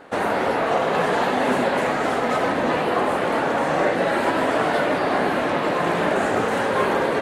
Medium Crowd Chatter
Gathering of a few hundred people. Ambient chatter and talking. Unintelligible.
event, large-crowd, medium, large-group, crowd, group, talking, hall, ambient, unintelligible, chatter